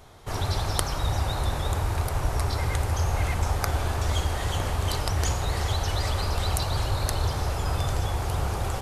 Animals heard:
American Goldfinch, Downy Woodpecker, White-breasted Nuthatch, Yellow-bellied Sapsucker